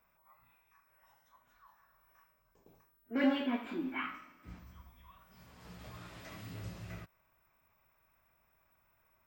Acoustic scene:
elevator